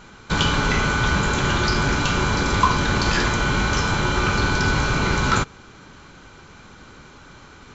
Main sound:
pump